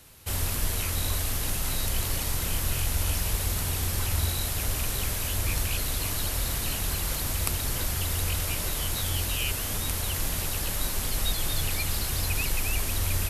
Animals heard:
Eurasian Skylark, Hawaii Amakihi